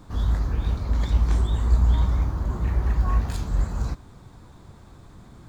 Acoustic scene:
park